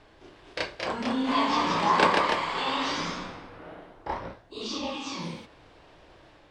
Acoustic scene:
elevator